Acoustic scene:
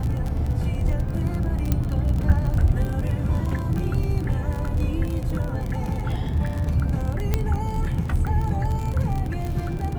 car